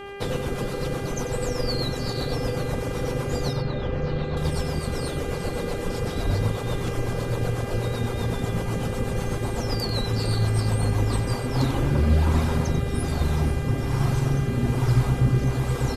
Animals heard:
Rufous-collared Sparrow